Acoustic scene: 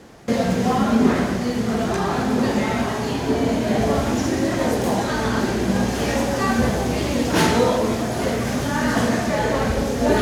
crowded indoor